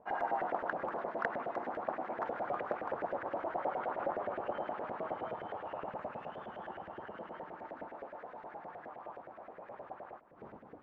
Recorded this at the London 2012 Olympics womens marathon near trafalgar square. Recorded on my ipod touch using a blue mikey mic with FiRe app. Unable to separate out the sound of the helicopters above but gives you the atmosphere.